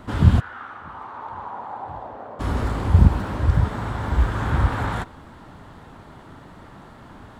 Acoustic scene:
residential area